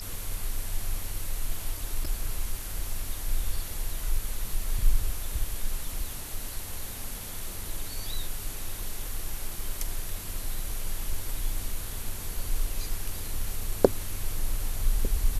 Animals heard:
Hawaii Amakihi